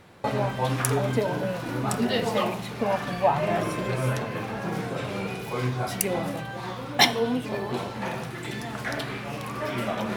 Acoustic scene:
crowded indoor